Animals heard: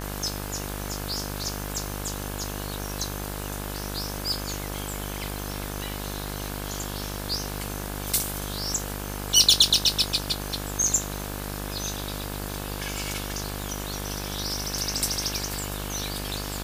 Red-faced Crombec, Speckled Mousebird